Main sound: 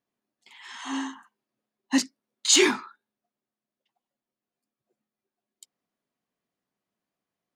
sneeze